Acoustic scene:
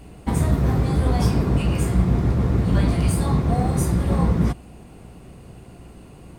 subway